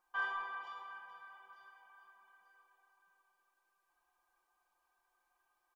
Correct Blips
achievement, application, beep, bleep, blip, bootup, click, clicks, correct, design, effect, fx, game, gui, hud, interface, intro, intros, menu, positive, sfx, soft, soft-beep, soft-click, sound, startup, success, ui